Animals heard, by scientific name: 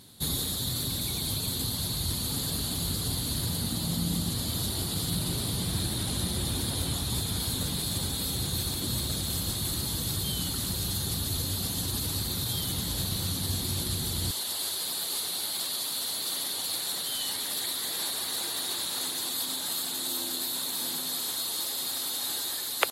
Neocicada hieroglyphica